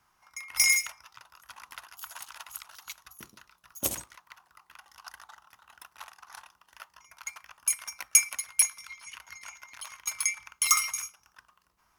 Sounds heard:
cutlery dishes, keyboard typing, keychain